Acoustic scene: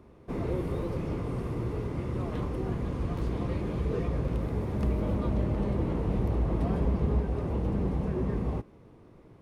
subway